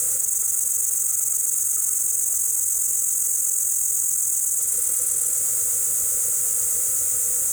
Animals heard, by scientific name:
Tettigonia cantans